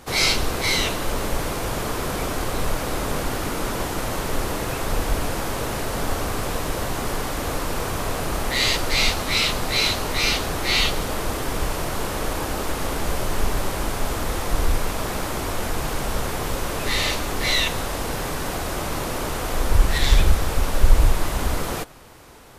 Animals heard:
Steller's Jay